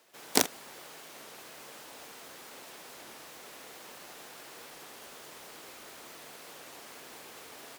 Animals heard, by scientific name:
Chorthippus biguttulus